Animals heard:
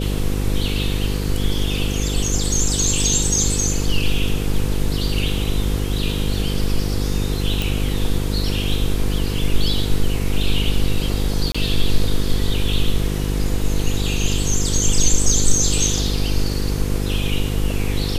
Black-and-white Warbler, Black-throated Blue Warbler, Ovenbird, Pine Warbler, Red-eyed Vireo